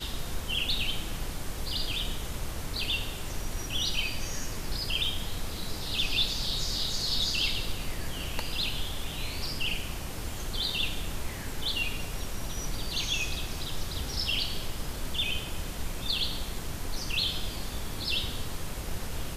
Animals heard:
Black-throated Green Warbler, Eastern Wood pewee, Ovenbird, Red-eyed Vireo, Scarlet Tanager